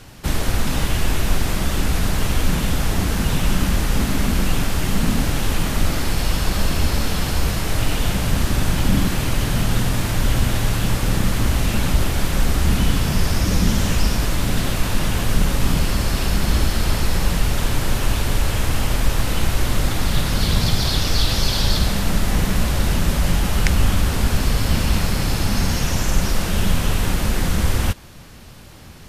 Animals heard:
Northern Parula, Ovenbird, Pine Warbler, Red-eyed Vireo